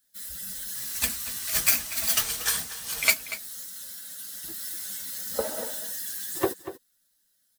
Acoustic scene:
kitchen